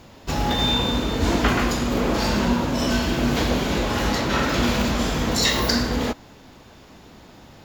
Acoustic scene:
restaurant